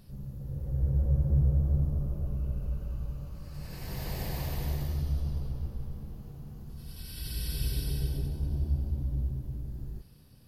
Tense creepy atmosphere - underground
Tense and creepy atmosphere in an cave like environment with a recurring breathing that gets each time more intense.
Atmosphere, Creepy, Horror, Spooky, Tense, Underground